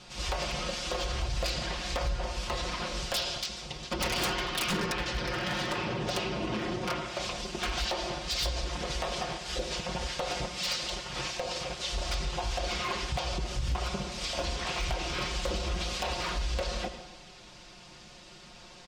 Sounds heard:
footsteps, window open close